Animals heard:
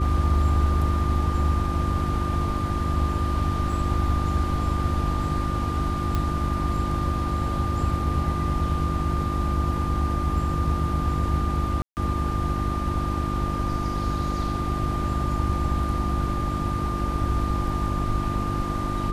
Chestnut-sided Warbler